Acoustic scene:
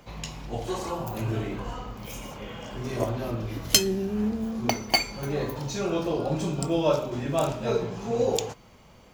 restaurant